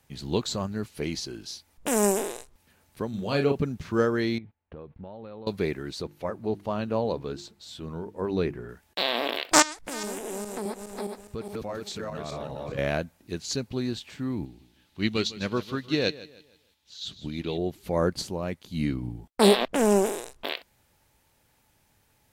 Poem with farts
Poem about farts with effects from
fart, farts, male, voice, voice-over